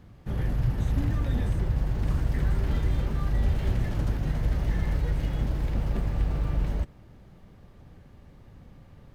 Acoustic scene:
bus